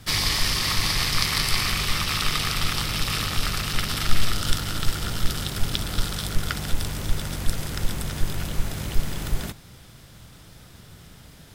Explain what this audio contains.
Raw audio of a 330ml Pepsi can being opened. The initial fizz after opening is also present.
An example of how you might credit is by putting this in the description/credits:
The sound was recorded using a "H1 Zoom recorder" on 14th April 2017.